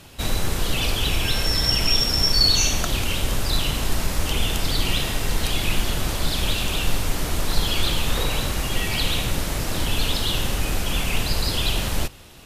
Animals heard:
Black-throated Green Warbler, Eastern Wood pewee, Red-eyed Vireo, Wood Thrush